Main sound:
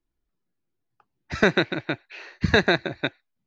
laughter